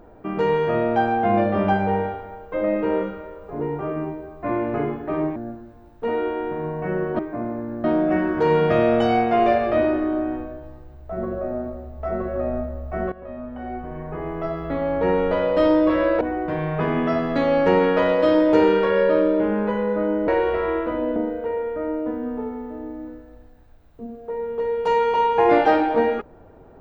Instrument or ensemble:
solo piano